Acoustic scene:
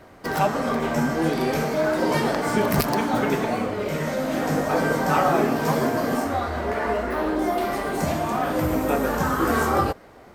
crowded indoor